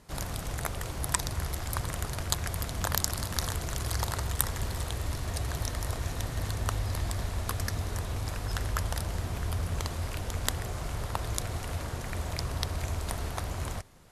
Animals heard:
Northern Cardinal